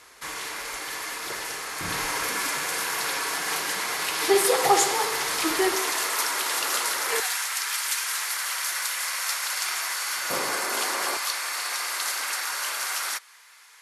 TCR Sonicsnaps HCFR Anouck,Naïg,Florine,Clara-toilettes
pac, TCR